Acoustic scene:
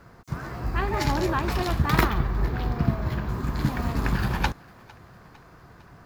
residential area